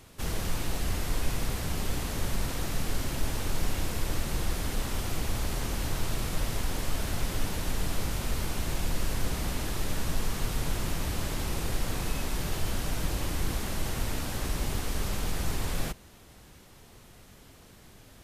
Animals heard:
Hermit Thrush